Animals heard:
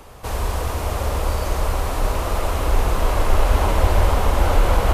Pacific-slope Flycatcher